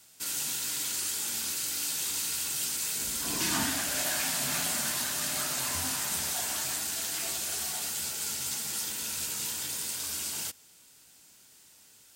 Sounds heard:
running water, toilet flushing